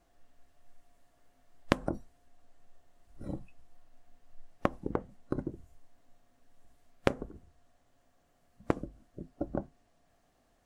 Glass on wood
A glass being lifted and placed back down on a wood surface.